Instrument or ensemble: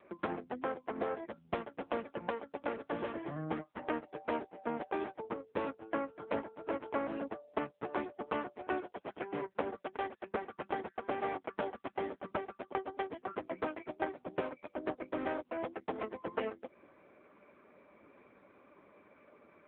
acoustic guitar